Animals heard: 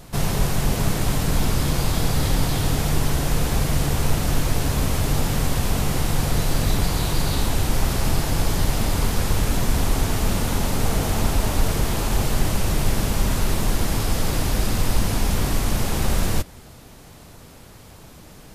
Dark-eyed Junco, Ovenbird